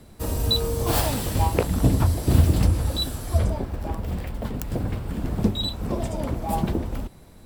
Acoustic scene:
bus